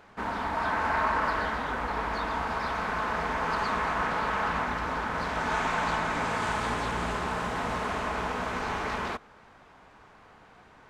City ambience Cyprus Limassol 7A.M. hotel balcony XY mic
Recording made on 7A.M. at the hotel balcony on a fourth floor, facing outside towards the B1 road of Limassol, Cyprus.
Made with Roland R-26 built-in XY mics.